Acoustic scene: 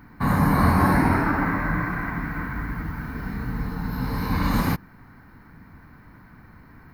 residential area